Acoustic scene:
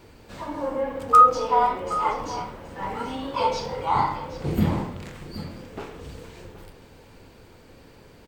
elevator